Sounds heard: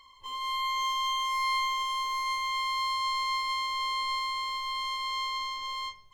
bowed string instrument, musical instrument, music